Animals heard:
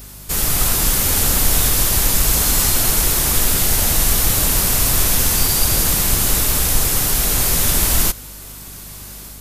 Black-throated Green Warbler